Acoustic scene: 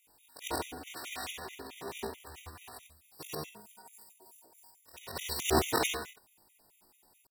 kitchen